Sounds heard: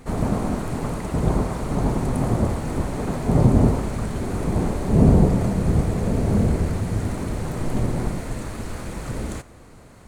thunder, rain, water, thunderstorm